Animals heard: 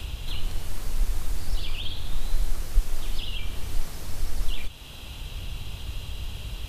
Eastern Wood pewee, Red-eyed Vireo